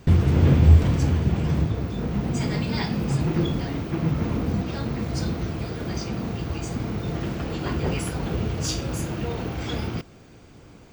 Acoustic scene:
subway